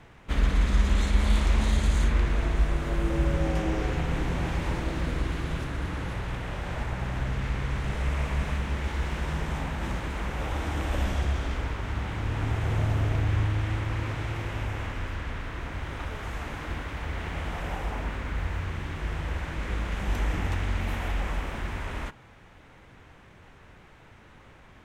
City highway crossroad v01
atmosphere at a busy city intersection
crossroads, traffic, transport